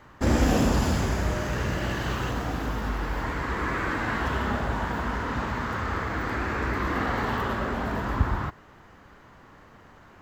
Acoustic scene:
street